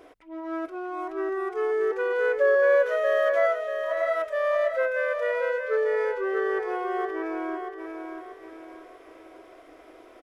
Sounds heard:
wind instrument and woodwind instrument, musical instrument, music